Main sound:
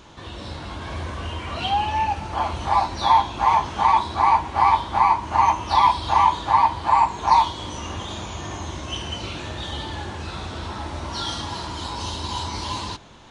bird chirp